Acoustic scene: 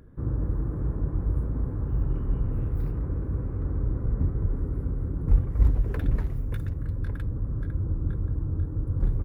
car